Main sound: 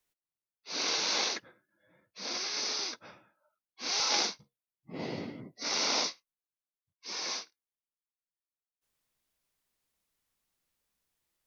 sniff